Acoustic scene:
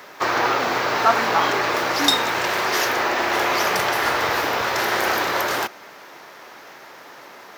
residential area